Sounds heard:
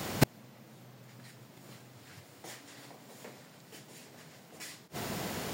footsteps